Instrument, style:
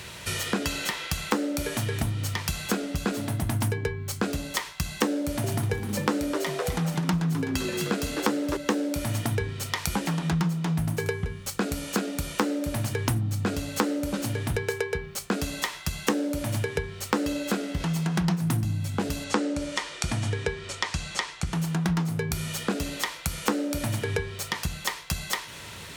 drum kit, latin